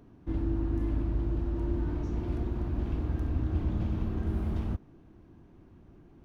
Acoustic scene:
bus